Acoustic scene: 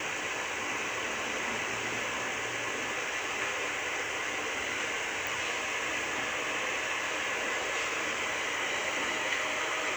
subway